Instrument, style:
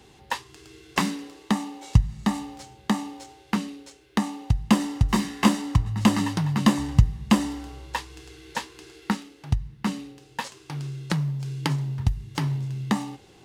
drum kit, rock